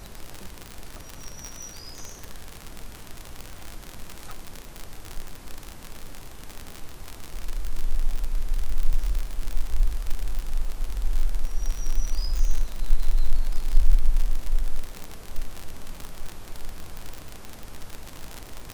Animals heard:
Black-throated Green Warbler, Yellow-rumped Warbler